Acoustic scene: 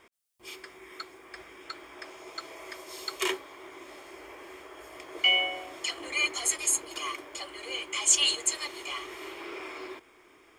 car